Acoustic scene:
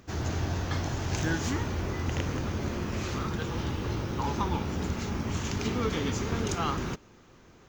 street